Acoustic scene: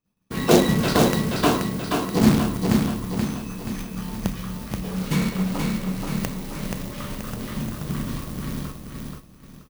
elevator